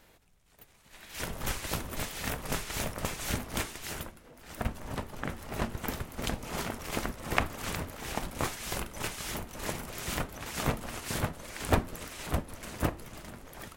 110818-001 paraguas aleteo
Opening and closing an umbrella simulating the sound of bird wings, or a winged flying animal if you like!
Recorded with a Zoom H4-N
Abriendo y cerrando un paraguas para simular el sonido de un ave batiendo las alas.
Grabado con una Zoom H4-N